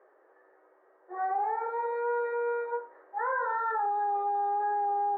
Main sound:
sigh